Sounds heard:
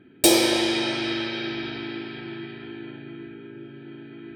crash cymbal, cymbal, percussion, musical instrument, music